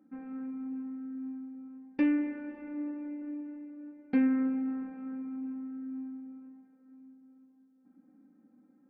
Marcato Harp
Some quick orchestra peices I did I broke it down peice
by piece just add a romantic pad and there you go, or build them and
then make the rest of the symphony with some voices and some beatz..... I miss heroin....... Bad for you....... Hope you like them........ They are Russian.
ambient, happiness, love, melody, orchestra, space